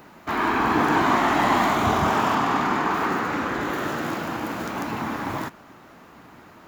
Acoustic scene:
street